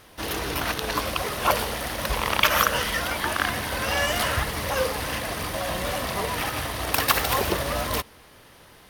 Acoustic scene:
park